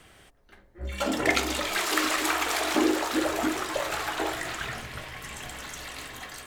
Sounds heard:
toilet flush, domestic sounds and home sounds